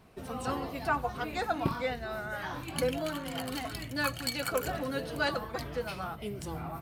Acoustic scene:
crowded indoor